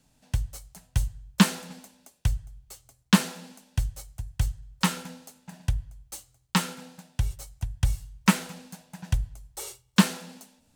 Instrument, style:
drum kit, rock